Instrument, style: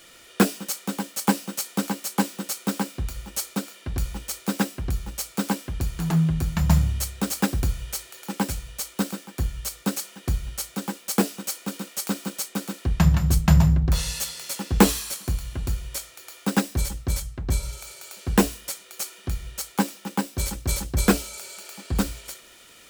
drum kit, jazz